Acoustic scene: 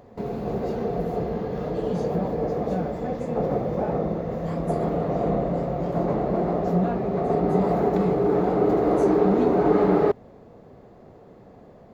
subway